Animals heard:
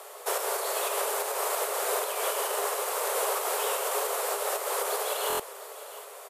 Hermit Thrush, Red-eyed Vireo